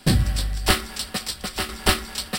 Drumloop - Classic breakbeat 6 (jungle) variant - 100 BPM
Variant of Drumloop - Classic breakbeat 6 (jungle) with the third snare in the fourth beat.
Made with HammerHead Rythm Station.
100, beat, bigbeat, bpm, break, breakbeat, dnb, drum, drum-loop, drumloop, drumnbass, drums, groovy, loop